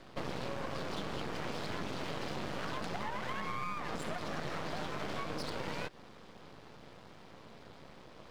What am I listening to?
Set of recordings made for the postproduction of "Picnic", upcoming short movie by young argentinian film maker Vanvelvet.
ambience, barcelona, ciutadella-park, exterior, mono, urban, walla